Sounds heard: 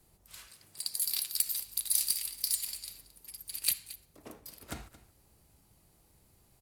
door open close, keychain